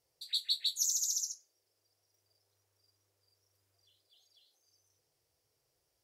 Wild sound of a chickadee with other birds and crickets in the background.
crickets, bird, field-recording, birds